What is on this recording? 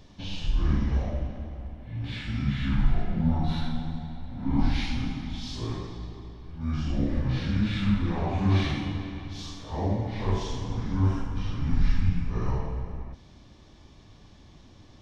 Drone sounds that are Intense and scary. These aliens love to chatter!.
ambiance, ambience, besthorror, creepy, demon, Drone, evil, fear, fearful, free, ghost, ghostly, greoan, growl, haunted, hd, horror, intence, moan, nightmare, paranormal, professional, pure, scary, sinister, spectre, spooky, zoltok